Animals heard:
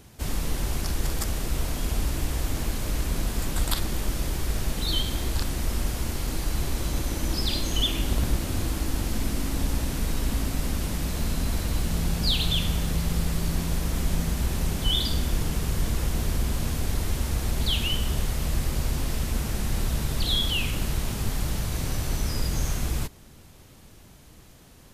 Black-throated Green Warbler, Blue-headed Vireo, Winter Wren